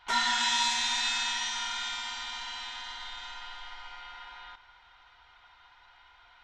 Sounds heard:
crash cymbal, percussion, cymbal, musical instrument, music